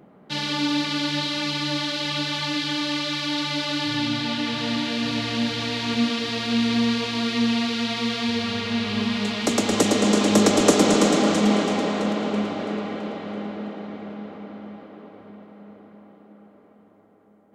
hope u like it did it on ableton live its mint and played the tune on keyboard :D